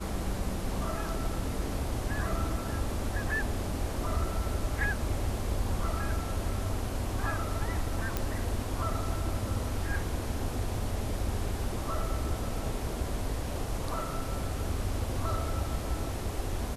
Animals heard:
Canada Goose, Snow Goose